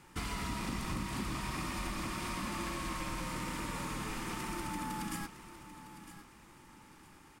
Rewinding the tape in the VCR it slows down when it gets close to the end of the tape before stopping.Recorded with the built in mics on my Zoom H4 inside the tape door.
drone, motor, rewind, tape, transport, vcr, whir